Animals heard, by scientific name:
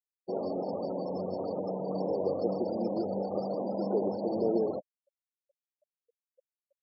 Cicada orni